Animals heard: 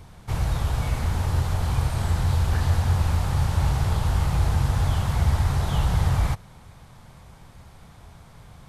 Northern Cardinal